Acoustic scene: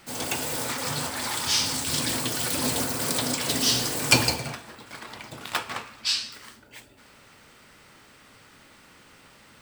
kitchen